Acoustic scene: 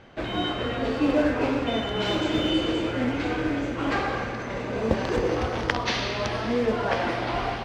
subway station